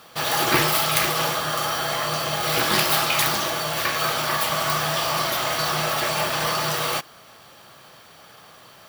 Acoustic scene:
restroom